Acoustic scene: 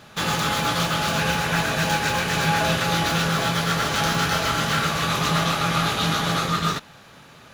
restroom